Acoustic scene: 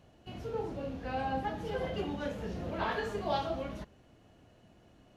cafe